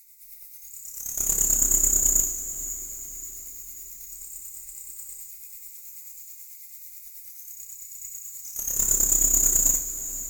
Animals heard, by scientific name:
Pholidoptera littoralis